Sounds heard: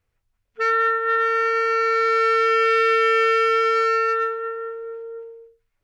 wind instrument and woodwind instrument, musical instrument, music